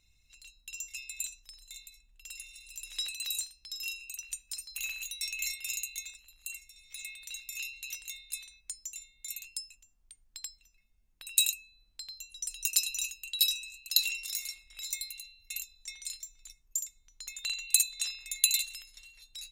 various Glassy Stone Windchime sounds
Recording of a wind-chime made from thin slices of glassy stone; not a geologist, so I'm not sure what kind of stone exactly, it's the colorful kind you can see thru when it's sliced very thin.
chime, windchime, stone, wind-chime, clink